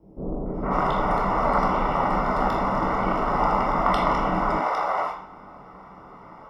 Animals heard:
Red-eyed Vireo